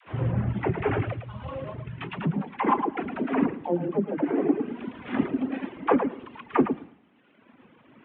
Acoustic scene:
restaurant